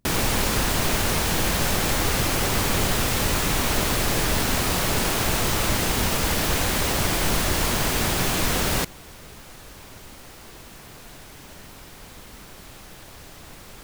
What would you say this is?
Inside a sleeping car of the train during night.